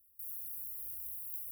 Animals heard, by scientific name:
Poecilimon thoracicus